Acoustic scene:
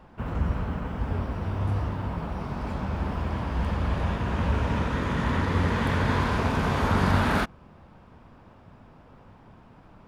street